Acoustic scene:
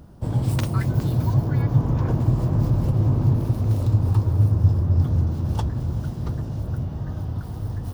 car